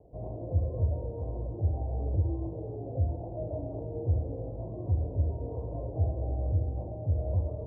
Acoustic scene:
cafe